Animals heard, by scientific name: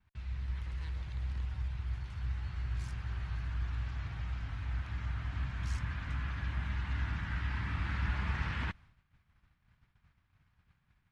Chorthippus brunneus